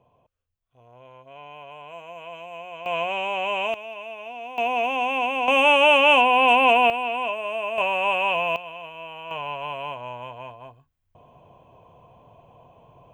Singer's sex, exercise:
male, scales